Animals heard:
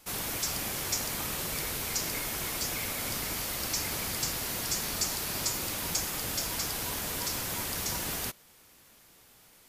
Northern Double-collared Sunbird